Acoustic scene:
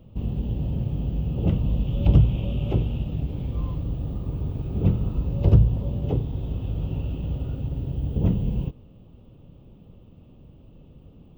car